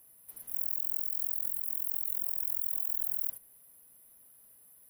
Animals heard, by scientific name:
Roeseliana roeselii